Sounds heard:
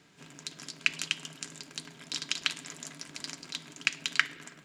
frying (food), domestic sounds and home sounds